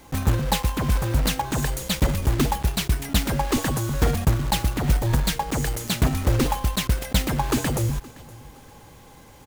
Acidized Beat/arpy bass combo